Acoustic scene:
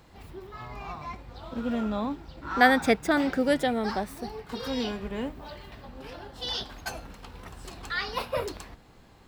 park